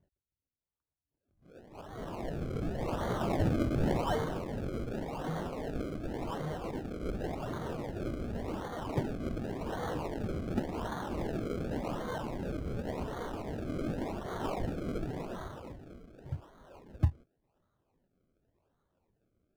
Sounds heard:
footsteps, vacuum cleaner